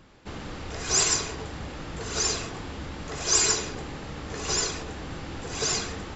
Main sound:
slide rail